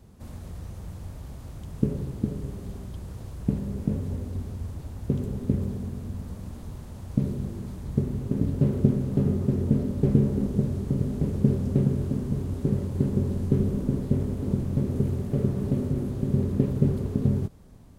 warta ambience1 300511
30.05.2011: about 19.30. Chwialkowskiego street. the general ambience: the swoosh of leaves, Warta football team supporters drumming, some birds. Poznan in Poland
birds, drum, drumming, fans, field-recording, leaves, poland, poznan, sport-club, wind